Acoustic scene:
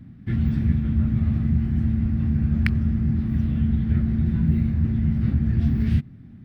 bus